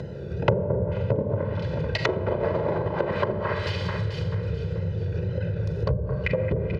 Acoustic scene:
kitchen